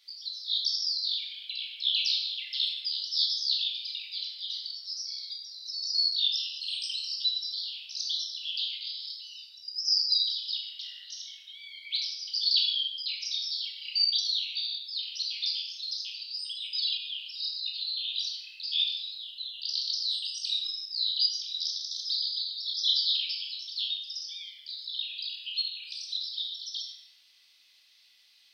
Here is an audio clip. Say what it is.
A dual mono field recording of a skylark singing on the wing. Rode NTG-2 > FEL battery pre-amp > Zoom H2 line in.
alauda-arvensis, bird, ehedydd, field-recording, mono, skylark, song